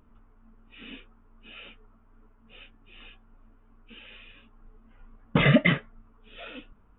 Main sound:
sniff